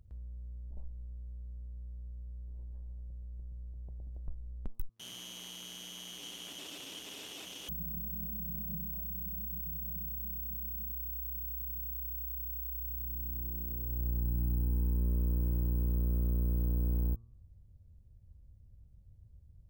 tv contact
Turning on a TV while a contact mic was taped to the screen. There is a lot of hum I think because there was power already in the TV, which was on standby. Once the TV was turned on, I turned down the volume all the way, which strangely resulted in the very loud noise at the end.